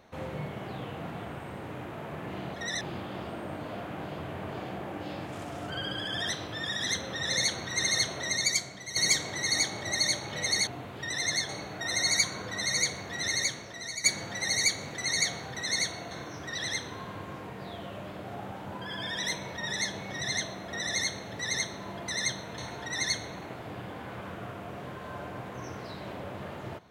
20190323.kestrel.male.AB
A male Lesser Kestrel (Falco naumanni) screeching to a nearby female. City noise in background. Recorded in late afternoon on my rooftop, using Audiotechnica BP4025 into Sound Devices Mixpre-3 with limiters off.
birds, city, field-recording, hawk, kestrel, nature, screech, south-spain, spring